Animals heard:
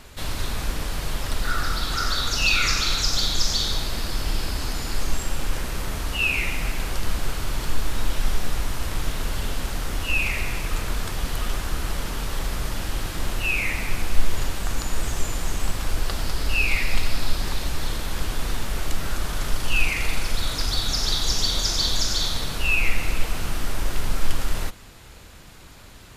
American Crow, Blackburnian Warbler, Ovenbird, Pine Warbler, Red Squirrel, Veery